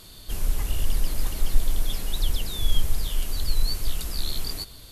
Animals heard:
Erckel's Francolin, Eurasian Skylark